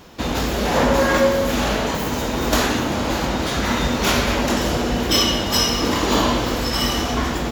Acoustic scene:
restaurant